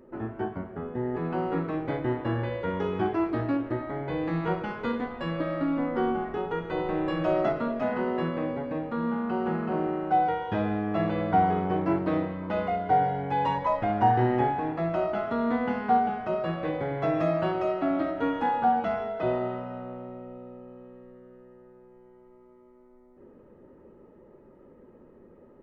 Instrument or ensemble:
solo piano